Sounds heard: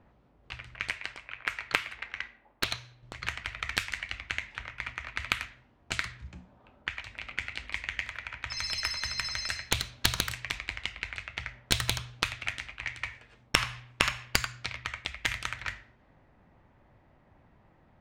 keyboard typing, phone ringing